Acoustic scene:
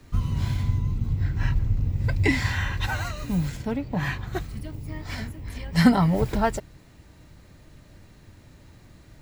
car